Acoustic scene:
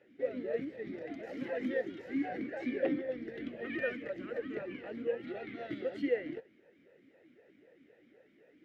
park